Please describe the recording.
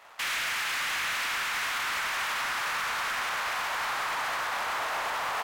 Lunar Downlifter FX 1
For house, electro, trance and many many more!
lunar, fx, downlifter